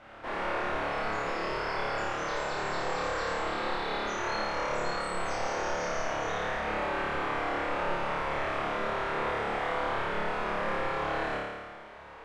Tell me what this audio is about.
River Frome
Recorded in June 2015 just upstream from Scutt's Bridge, Rode. Water falling over weir at site of old mill. Some birdsong.
birds, nature